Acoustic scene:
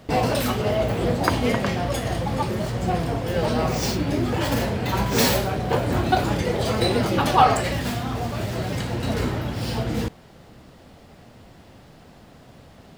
restaurant